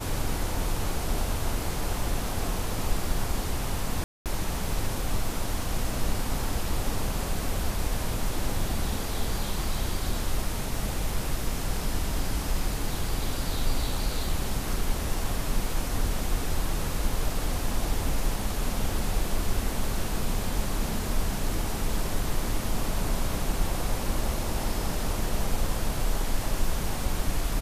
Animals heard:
Dark-eyed Junco, Ovenbird